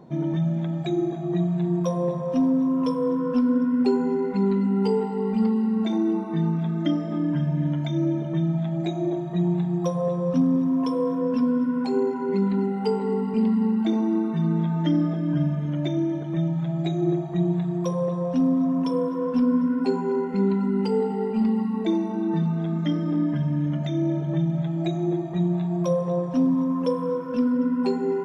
Calming/Relaxing Ambience Music Loop
120 BPM Ambience sound/music.
Created with FL studio with some VST
Loop, Ambience, Music, atmosphere